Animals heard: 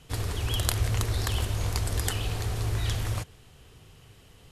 Red-eyed Vireo, White-breasted Nuthatch